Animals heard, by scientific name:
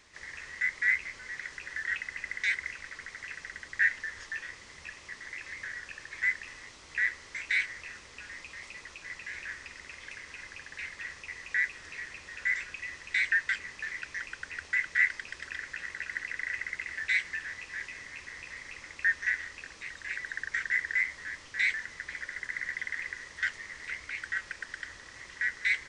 Boana bischoffi, Sphaenorhynchus surdus